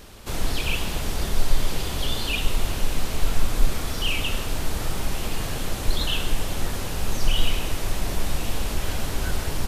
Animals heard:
Ovenbird, Red-eyed Vireo